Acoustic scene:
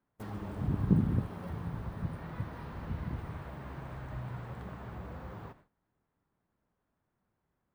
residential area